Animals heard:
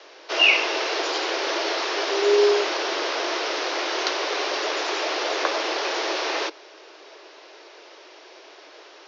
Streaked Saltator, White-tipped Dove